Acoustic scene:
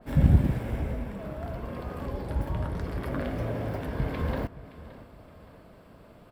street